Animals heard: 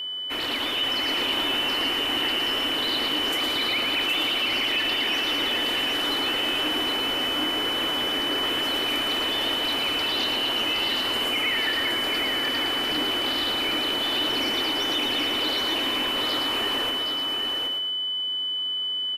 Brimstone Canary